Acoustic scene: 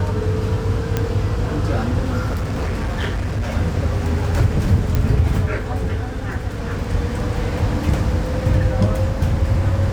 bus